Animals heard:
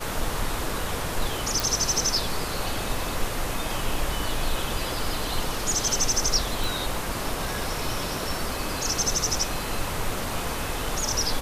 Mountain Chickadee, Mountain Quail, Red-breasted Nuthatch, Yellow-rumped Warbler